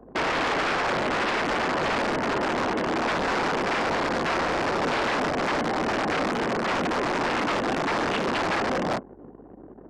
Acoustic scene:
cafe